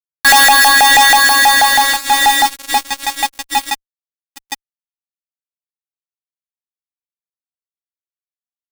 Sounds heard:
piano, keyboard (musical), musical instrument, music